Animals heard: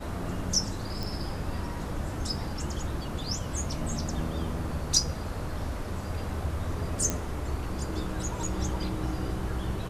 Rufous-capped Warbler, Tropical Kingbird